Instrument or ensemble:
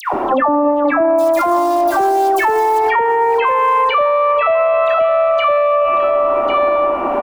electric guitar